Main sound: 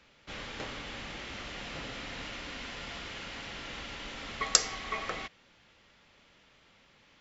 valve